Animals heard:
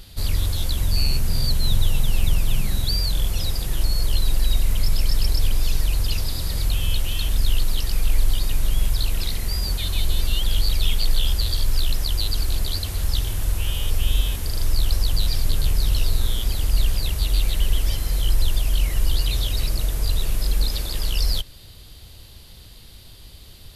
Eurasian Skylark